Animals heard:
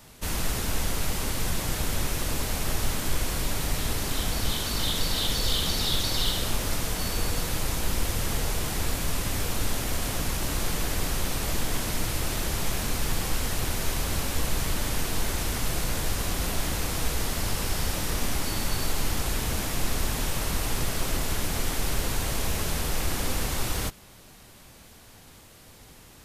Black-throated Green Warbler, Ovenbird